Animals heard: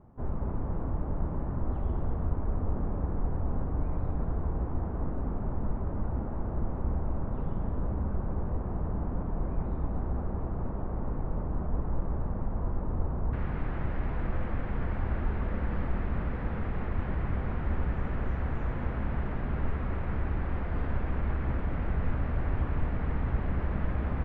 Black-and-white Warbler, Blue-headed Vireo